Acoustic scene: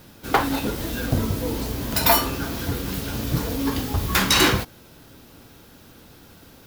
restaurant